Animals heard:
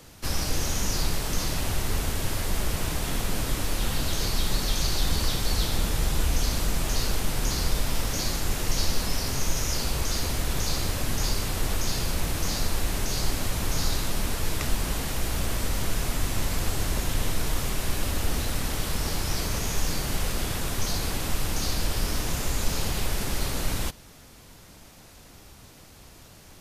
Blackburnian Warbler, Least Flycatcher, Northern Parula, Ovenbird